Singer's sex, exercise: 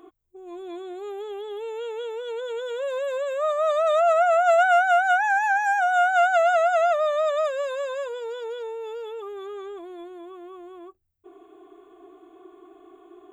female, scales